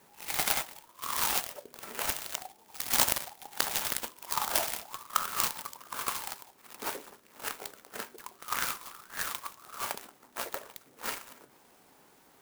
noise of corn-flakes being chewed, open mouth, mono Sennheiser ME66 > Shure fp24 > iRiver H120 (rockbox)/ masticando cereales con la boca abierta.
corn-flakes, environmental-sounds-research